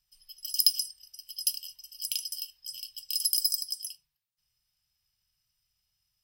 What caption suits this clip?
made with a small ell. may be useful as a feedback sound
beep, ding, feedback-sound